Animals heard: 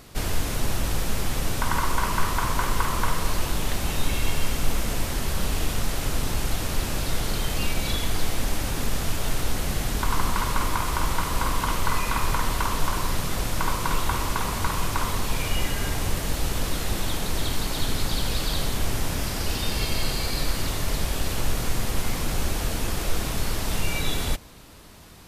Ovenbird, Pine Warbler, Wood Thrush, Yellow-bellied Sapsucker